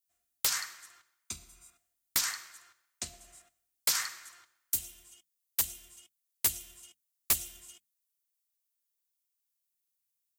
HH140 Intro Beat
A beat used for the intro of a track I made; at 140 BPM.